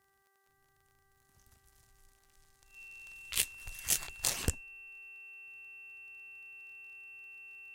FX Mask Pulled Off 01
Special effect of a printed face mask pulled off from our podcast "Mission: Rejected".
peel, mask, off